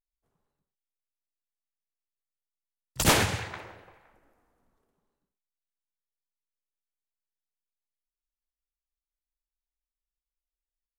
Gun shots
Differences between samples:
First have have different timing is the slider before the bang.
The next have varying bits of decay.
The rest have different frequencies emphasized. These were originally created with the idea of using them for a mobile game, so I wasn't sure which frequencies would translate best to small mobile speakers.